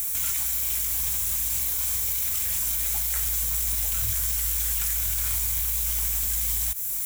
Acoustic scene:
restroom